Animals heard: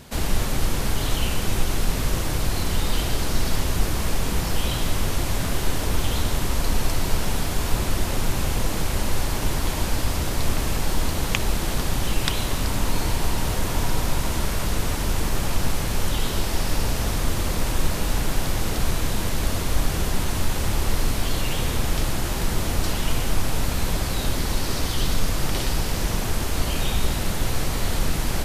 Black-throated Blue Warbler, Red-eyed Vireo